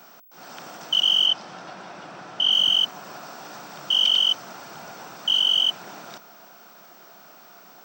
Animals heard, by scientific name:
Oecanthus pellucens